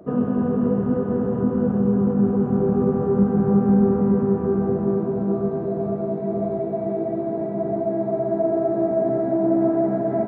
SCI-FI SURVIVAL DREAMSCAPE
APOCALYPSE - SURVIVAL - LOADING SCREEN MUSIC
[1] This loop was Made from scratch In Fl studio.
[3] Comment for more sounds like this!
Feedback is appreciated! Make sure to credit and send me if you end up using this in a project :)!
walking, last, spring, music, Loading, us, Dreamscape, fi, minecraft, sci, ambient, survival, dead, ambiance, screen